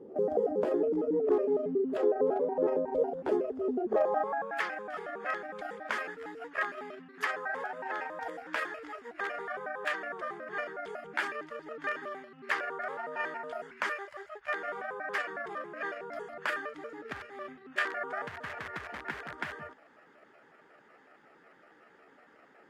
Loop NatureGoddess 02
A music loop to be used in storydriven and reflective games with puzzle and philosophical elements.
video-game, game, loop, gaming, sfx, indiegamedev, videogames, music-loop, indiedev, music, Philosophical, Thoughtful, gamedev, videogame, Puzzle, games, gamedeveloping